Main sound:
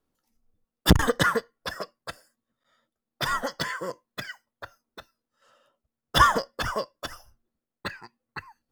cough